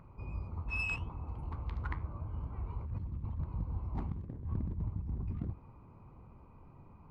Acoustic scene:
residential area